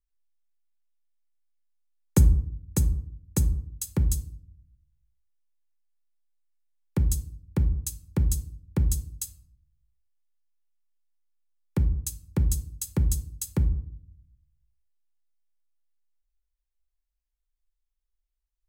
Martín Palmezano Ejercicio 9
clase, ejercicio